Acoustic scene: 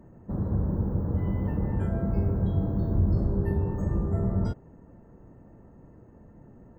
car